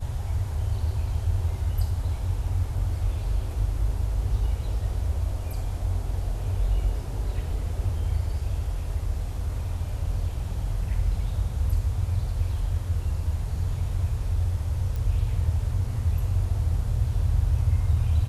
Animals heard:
Red-eyed Vireo